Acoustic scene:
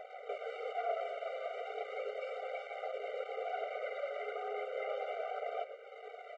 restaurant